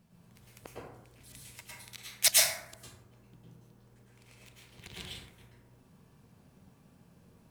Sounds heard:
packing tape and duct tape, tearing, domestic sounds and home sounds